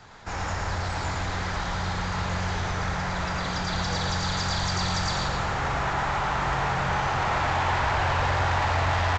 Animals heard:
Ovenbird